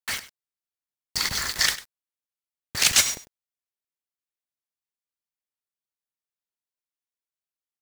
Pistol Manipulation 01
cock, gun, handgun, pistol, reload, weapon